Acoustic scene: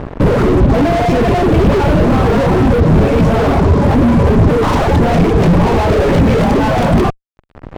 cafe